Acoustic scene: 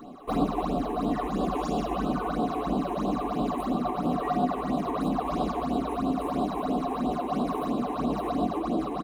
subway station